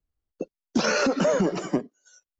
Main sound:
cough